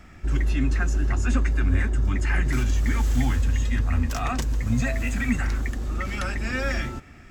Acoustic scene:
car